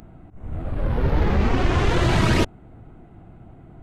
This is a highly flanged passing wash sound to use in jingles